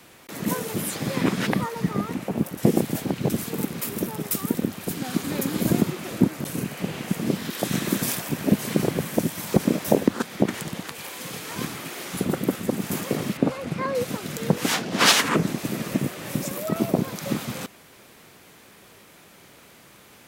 Mysounds gwaetoy sea and wind
Recordings made on a sound walk near Lake Geneva
nature, Switzerland, TCR